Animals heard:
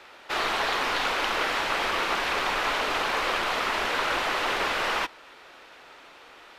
Black-throated Green Warbler, Ovenbird